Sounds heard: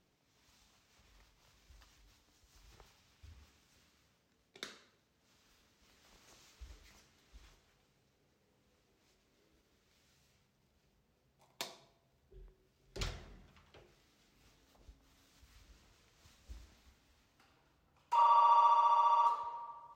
bell ringing, door open close, footsteps, light switch